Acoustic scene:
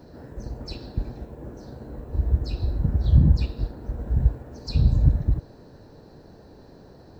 residential area